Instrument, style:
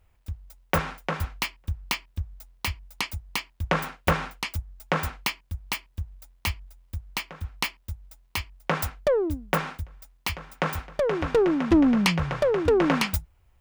drum kit, reggae